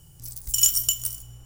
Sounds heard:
coin (dropping), domestic sounds and home sounds